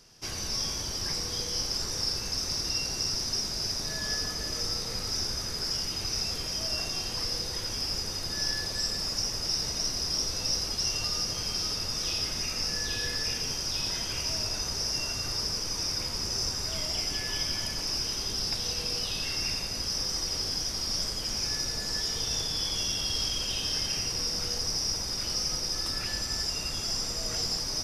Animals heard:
Blue-headed Parrot, Buff-throated Saltator, Chestnut-winged Foliage-gleaner, Plumbeous Pigeon, Russet-backed Oropendola, Striped Cuckoo, Thrush-like Wren, Undulated Tinamou, White-winged Becard